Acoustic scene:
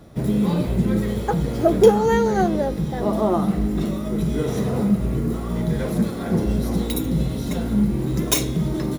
restaurant